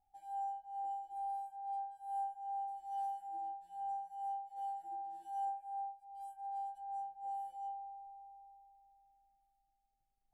Ringing sound from crystal glass. Tune: G
Crystal wineglass filled a bit with water. Moving the finger around the top for making the special noice. Use a ZOOM H1 for recording.
sampler, abstract, fieldrecording